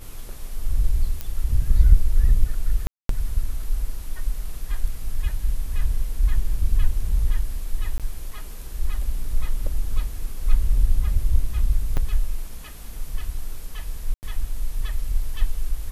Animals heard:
Erckel's Francolin